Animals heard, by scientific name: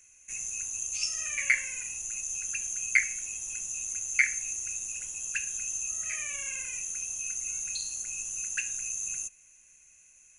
Dendropsophus minutus, Dendropsophus nanus, Leptodactylus podicipinus, Physalaemus albonotatus, Pithecopus azureus